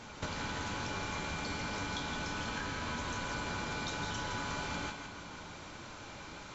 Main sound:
pump